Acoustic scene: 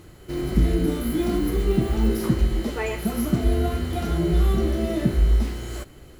restaurant